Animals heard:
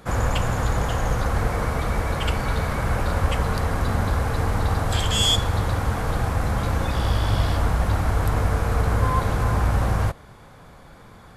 Canada Goose, Common Grackle, Downy Woodpecker, Red-winged Blackbird, White-breasted Nuthatch